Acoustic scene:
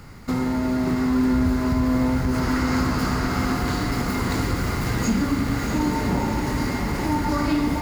subway station